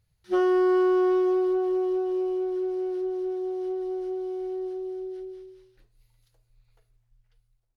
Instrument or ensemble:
tenor saxophone